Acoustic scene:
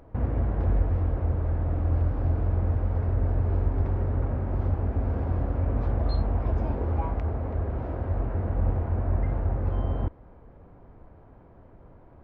bus